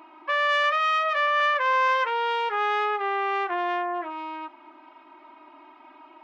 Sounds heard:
trumpet, brass instrument, musical instrument, music